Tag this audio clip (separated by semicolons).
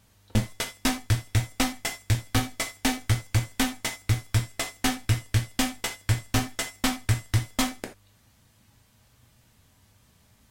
80s; bossa-nova; portasound; pss170; retro; yamaha